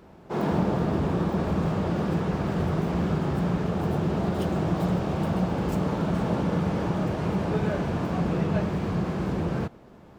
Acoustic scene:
subway station